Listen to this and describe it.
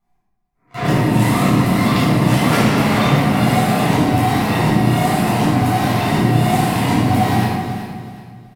MITSUBISHI IMIEV electric car FRONT WIPERS ext
electric car FRONT WIPERS
WIPERS, FRONT